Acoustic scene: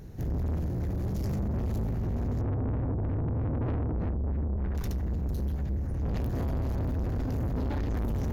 bus